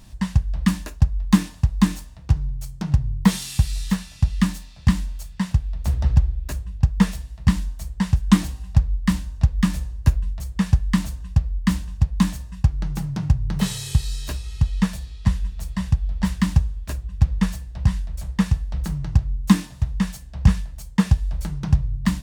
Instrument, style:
drum kit, jazz